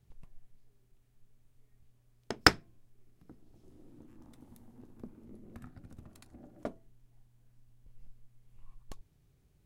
FLASHLIGHT ROLL
A flashlight dropping and rolling on a hardwood floor.
break, drop, flashlight, rolling